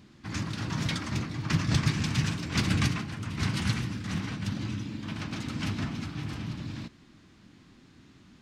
Truck Rattle FF657
truck, truck rattle